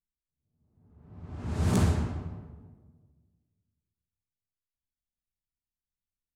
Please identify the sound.
Couch Hit
once again i placed some microphones in my studio and recorded a hit on my couch. Useful for impacts of any kind